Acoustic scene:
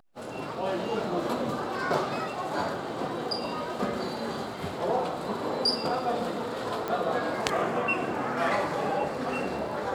crowded indoor